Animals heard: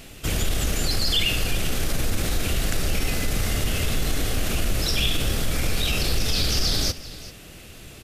Blackburnian Warbler, Hermit Thrush, Ovenbird, Red-eyed Vireo